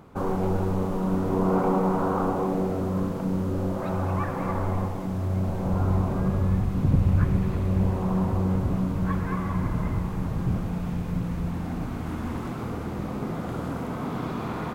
airplane prop distant take off +truck pass overlap
take, plane, prop, airplane, off, distant